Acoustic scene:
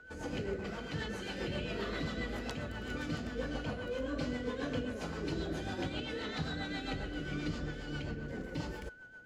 cafe